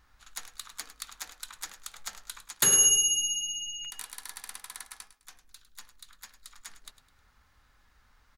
Recorded sound of a timer
ding, timer, bell